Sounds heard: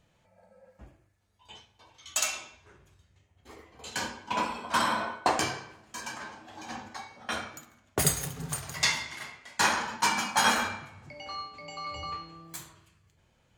cutlery dishes, footsteps, phone ringing, running water, wardrobe drawer open close